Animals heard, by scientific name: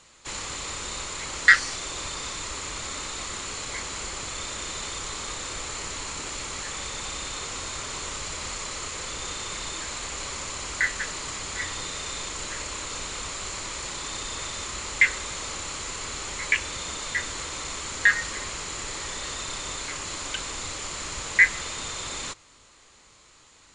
Boana bischoffi